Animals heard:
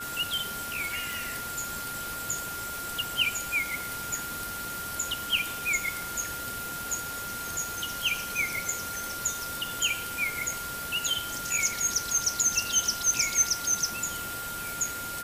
Mouse-colored Penduline-Tit, Red-backed Scrub-Robin